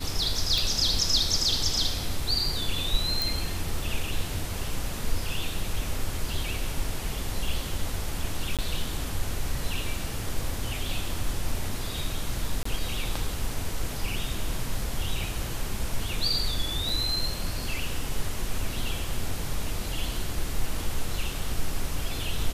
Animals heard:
Eastern Wood pewee, Ovenbird, Red-eyed Vireo